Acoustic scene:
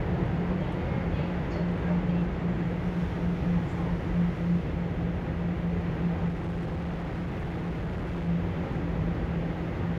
subway